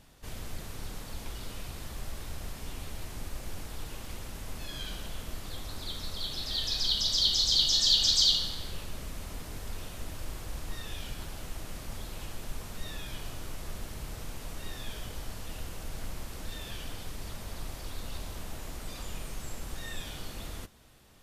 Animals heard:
Blackburnian Warbler, Blue Jay, Ovenbird, Red-eyed Vireo, Yellow-bellied Sapsucker